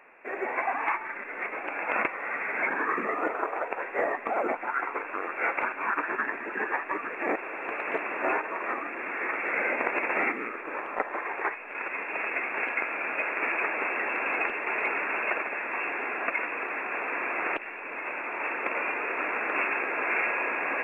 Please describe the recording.
9366.77 kHz LSB
Signals recorded at 9366.77 kHz, lower sideband.